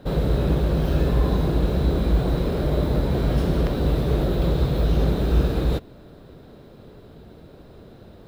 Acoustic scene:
subway station